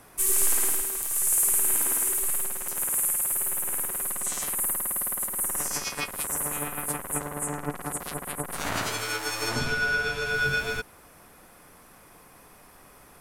Sound Design Glitch Abstract Reaktor
Every now and then I get on Reaktor and jam out a load of abstract weirdness to cut up and be used or further processed, I am uploading some of the raw, continuous files for you to do the same. They tend to be kinda aggressive, but not always and not unusably so (in a commercial sense)
Technology, Sci-fi, Robotic, Abstract, Weird, Random, Wipes, Design, Sound-Design, Sound, Reaktor, Glitch